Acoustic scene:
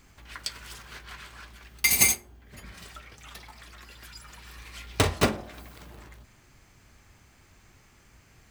kitchen